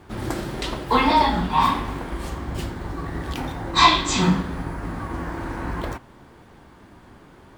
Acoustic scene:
elevator